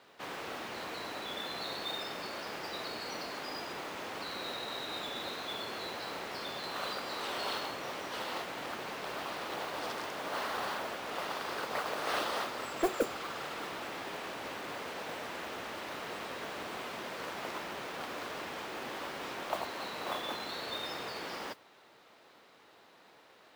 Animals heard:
Golden-crowned Kinglet, Winter Wren